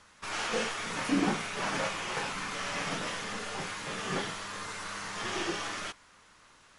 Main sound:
vacuum cleaner